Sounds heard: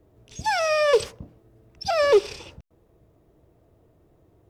dog, domestic animals and pets, animal